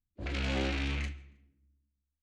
chair dragon groan
Processed recordings of dragon a chair across a wooden floor.
beast, monster, creature, roar, call, growl, dragon